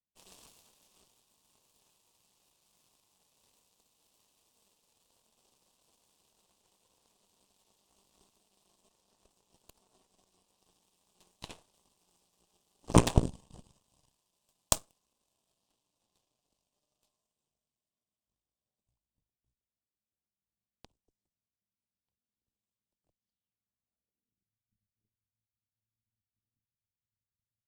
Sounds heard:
door open close, footsteps, light switch, running water, toilet flushing